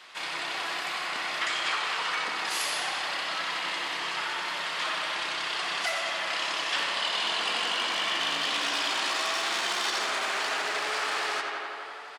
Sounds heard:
motor vehicle (road), vehicle